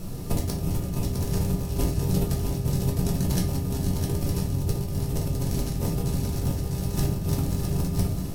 The hum of a domestic air cleaner. Recorded from the exhaust vent. The sound consists of the air stream, propeller and electrical arcing of the corona wire.